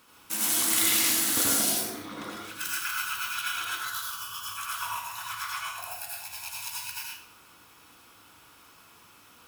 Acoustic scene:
restroom